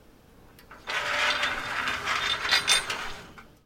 Rusty security gate opening: The sound of more or less slowly opening a closed rusty gate. Loud sounds. This sound was recorded with a ZOOM H6 recorder and a RODE NTG-2 Shotgun mic. No post-processing was added to the sound. This sound was recorded by holding a shotgun mic a bit further away from a closed gate that is busy being opened.
rusty-gate-sounds, rusty-gate-opening, opening-a-rusty-gate, rusty-metal-sounds, gate-opening-sounds, OWI, gate-opening